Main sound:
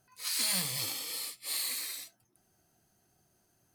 sniff